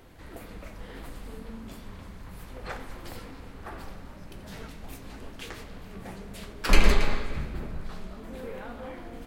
Door of a bar of the seaport
This sound was recorded at the door of the bar of the seaport of Gandia's Beach. We can hear young people walking, running, whispering, shouting and opening a door.